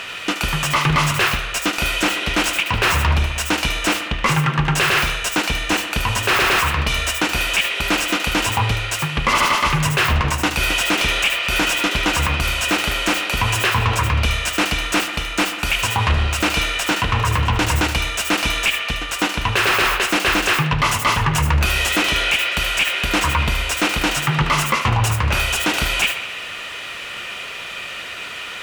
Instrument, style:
drum kit, latin